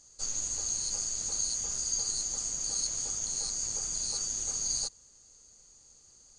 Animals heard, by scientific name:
Boana faber